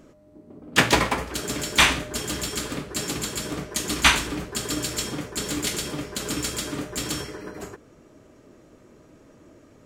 pinball-full game
Full game on a 1977 Gottlieb Bronco Pinball machine. Recorded with two Neumann KM 184 in an XY stereo setup on a Zoom H2N using a Scarlett 18i20 preamp.
arcade, Neumann-KM-184, flipper, Zoom-H2N, pinball, bronco, game, Focusrite, bar-athmosphere, plunger, gameroom, Scarlett-18i20, bumper, Gottlieb